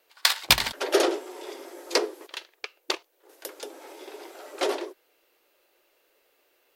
disc from case to cd player and press play
Taking CD out of it's jewel case, then put it into CD player, close the tray and press play. Recorded with Olympus LS 10.
compact, CD, jewel, case, handling, disc, player